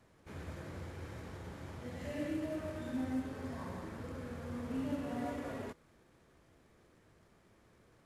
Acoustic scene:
subway station